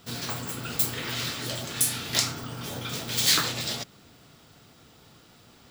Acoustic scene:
restroom